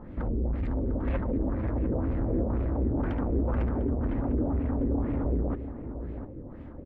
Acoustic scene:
bus